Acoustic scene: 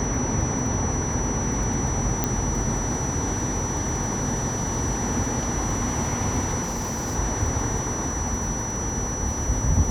residential area